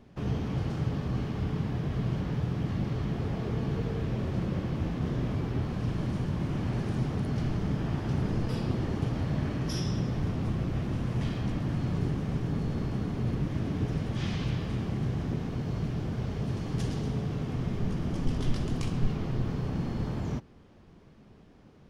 Ambi Empty Train Station
Ambiência captada no pátio vazio da Estação de trem de São Carlos.
ambience, train-station